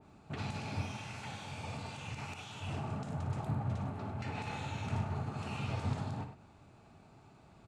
Furnace Burning
burning, stove, Furnace, ignite, fire